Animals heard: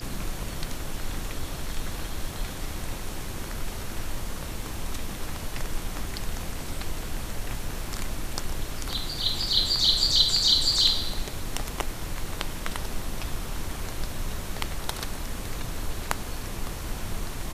Ovenbird